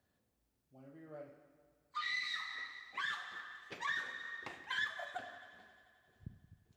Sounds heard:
screaming, human voice